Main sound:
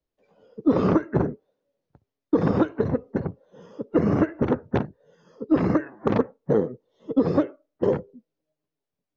cough